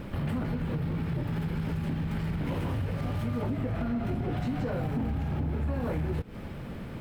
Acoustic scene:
bus